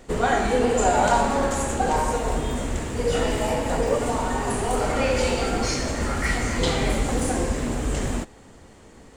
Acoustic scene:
subway station